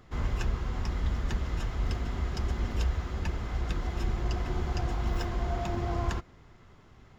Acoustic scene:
car